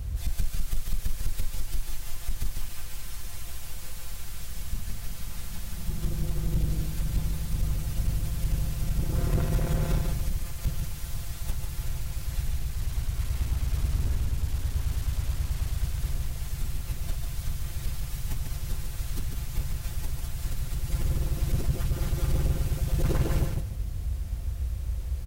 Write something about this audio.
Flange Feedback
Sound experiment: A flanger on a feedback loop.
abstract, digital, electronic, experiment, glitch, lo-fi, modulation, noise, sci-fi, sound-design, synthesis